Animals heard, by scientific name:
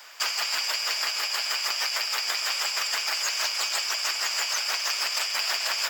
Cicada orni